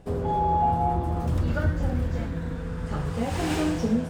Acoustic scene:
bus